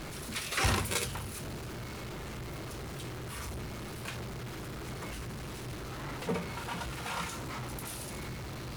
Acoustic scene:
kitchen